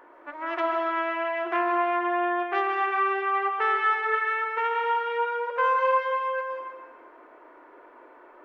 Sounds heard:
trumpet, brass instrument, musical instrument, music